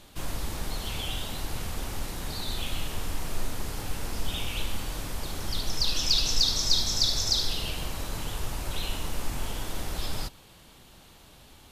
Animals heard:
Eastern Wood pewee, Ovenbird, Red-eyed Vireo